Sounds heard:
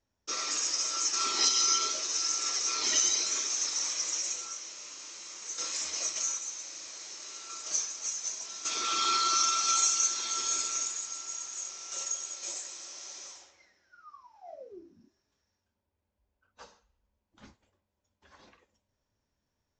vacuum cleaner